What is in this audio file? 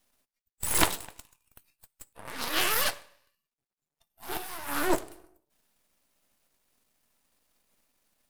A sound I made for when the player exits enters and exits their inventory. Recorded using a ZoomH1 and edited in Adobe Audition.